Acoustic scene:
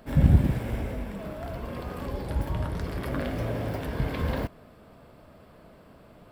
street